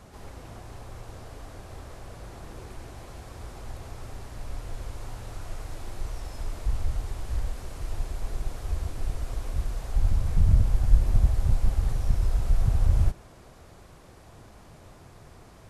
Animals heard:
Red-winged Blackbird